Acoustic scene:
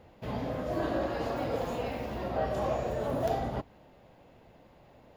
subway station